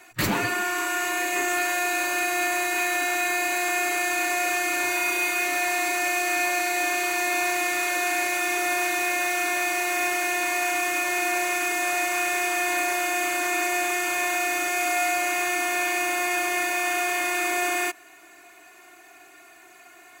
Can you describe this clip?
(CAUTION: Adjust volume before playing this sound!)
A separate sound clip from "Dumpster_Press_2" mostly rendered as the end when the machine is starting up and begins to crush the garbage.